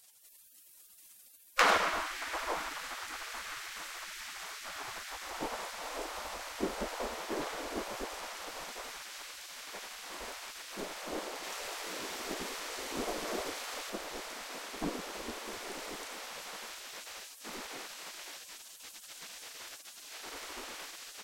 Summer Storm Thunder LightingStroke Short Loud
Edited from small summer storm (8minute) thunder was very loud
almost like a explosion
kvarner, lighting, loud, short, storm, stroke, summer, thunder